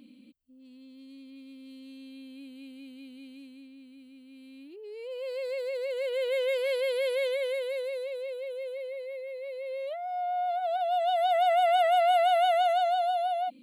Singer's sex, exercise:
female, long tones